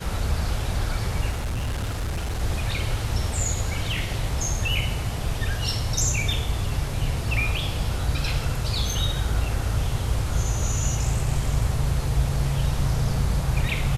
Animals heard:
Blue-winged Warbler, Gray Catbird